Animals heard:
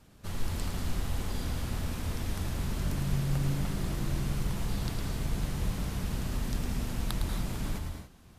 Hairy Woodpecker